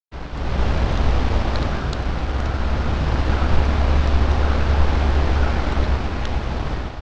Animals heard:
American Crow